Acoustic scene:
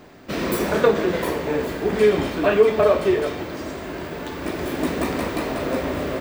restaurant